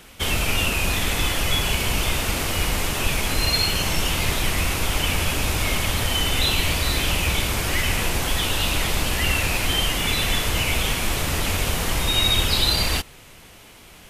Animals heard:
American Robin, Hermit Thrush